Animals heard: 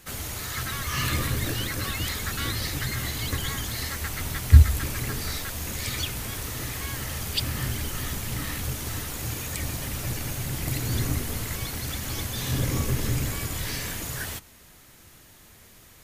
Blacksmith Lapwing